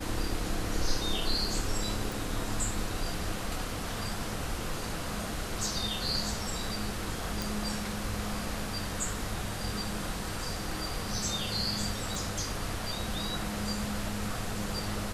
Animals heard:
Orange-billed Nightingale-Thrush, Rufous-capped Warbler, Yellow-crowned Euphonia